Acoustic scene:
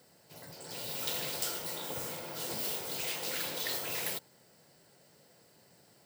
restroom